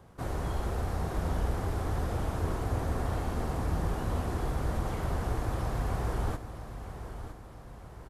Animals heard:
unidentified bird